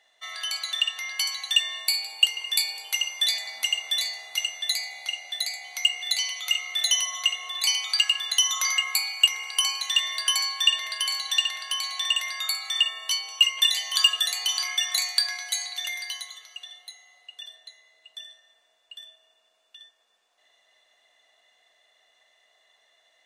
circular windchimes
recorded using Zoom H4n